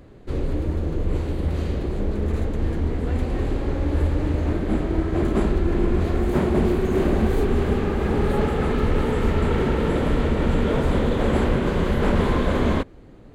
07-kiev-metro
Taking a ride on the metro in Kiev, Ucraine. You can clearly hear the metro stopping, we're getting in, then the recording continues from inside. It was difficult to keep my head still, so the stereo image shifts a bit.
field-recording, metro